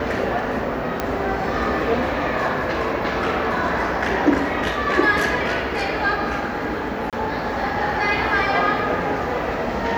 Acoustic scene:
crowded indoor